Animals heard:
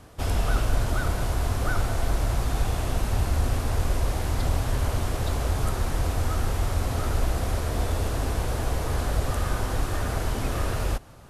American Crow